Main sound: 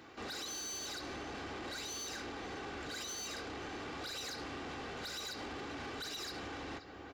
slide rail